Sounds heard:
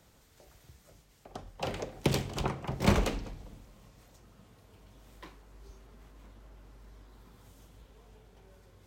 footsteps, window open close